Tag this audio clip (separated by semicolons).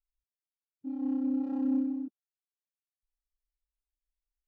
alarm; effect; future; game; science-fiction; sci-fi; signal; soundesign; space; star